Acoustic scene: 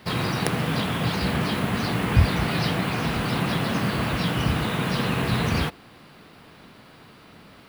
park